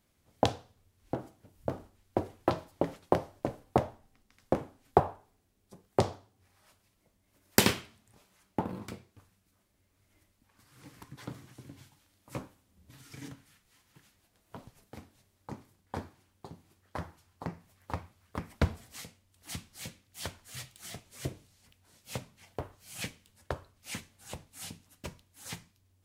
Various shoes and rhythms of walking, although they do sound somewhat artificial